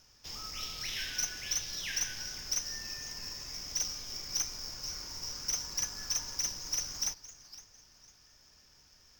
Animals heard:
Black-capped Becard, Dusky-capped Greenlet, Screaming Piha, Thrush-like Wren